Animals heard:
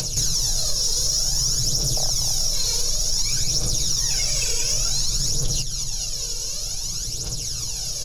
Buff-breasted Wren, Hauxwell's Thrush